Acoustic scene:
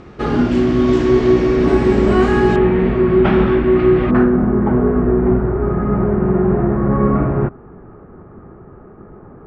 cafe